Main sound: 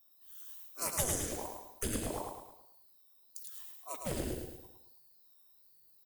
throat clearing